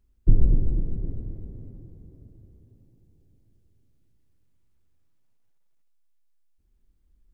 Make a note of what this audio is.
| - Description - |
Hard hitting sub bass sound
| - Made with - |
Harmor - Fl Studio.
For film projects or whatever I wanted.